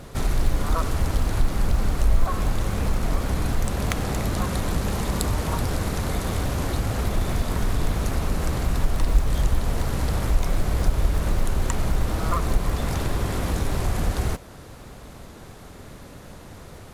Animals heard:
Canada Goose